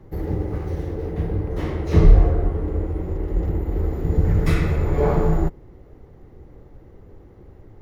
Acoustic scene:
elevator